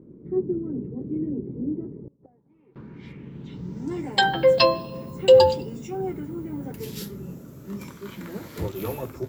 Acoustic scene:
car